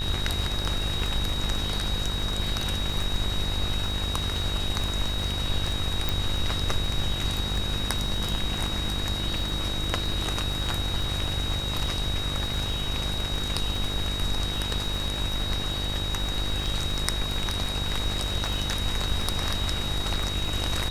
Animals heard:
Red-eyed Vireo